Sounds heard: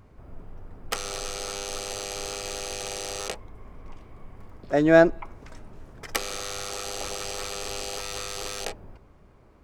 alarm, door, domestic sounds and home sounds